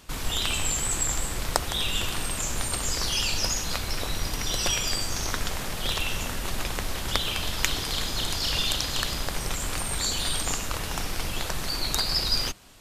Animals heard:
Black-and-white Warbler, Black-throated Green Warbler, Blackburnian Warbler, Magnolia Warbler, Ovenbird, Red-eyed Vireo